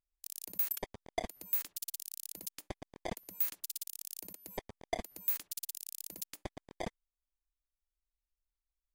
8 seconds of my own beats processed through the excellent LiveCut plug-in by smatelectronix ! Average BPM = 130
beat, glitch, hihat, idm, livecut, loop, processed